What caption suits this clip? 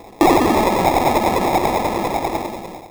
7th fail sound